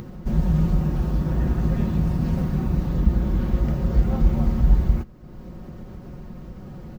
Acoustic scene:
park